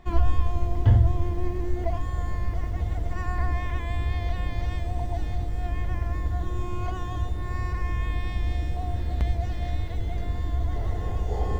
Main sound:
mosquito